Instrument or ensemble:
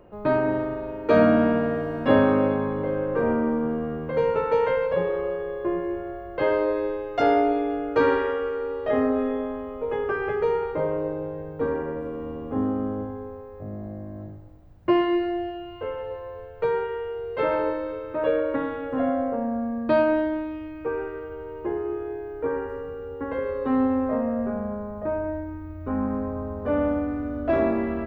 solo piano